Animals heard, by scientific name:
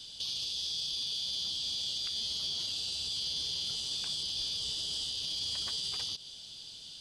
Psaltoda plaga